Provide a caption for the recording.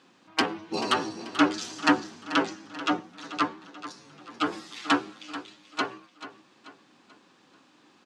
The sound of tapping on a computer manipulated to sound more metallic. The sound was stretched out and was recorded with a MacBook Pro microphone.